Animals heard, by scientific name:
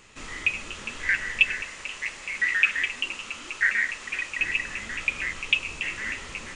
Boana bischoffi, Leptodactylus latrans, Sphaenorhynchus surdus